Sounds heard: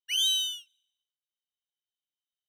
animal